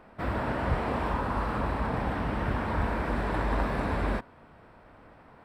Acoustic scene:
residential area